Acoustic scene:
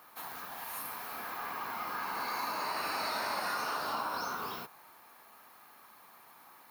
residential area